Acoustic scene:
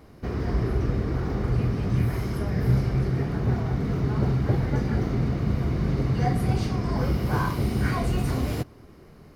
subway